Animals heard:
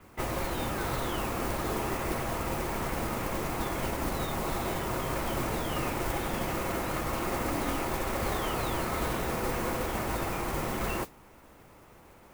Rufous-collared Sparrow